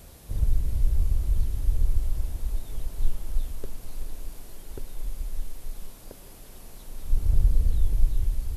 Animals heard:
Eurasian Skylark